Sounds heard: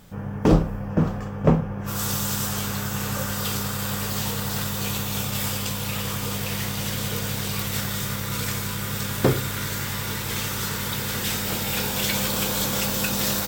footsteps, running water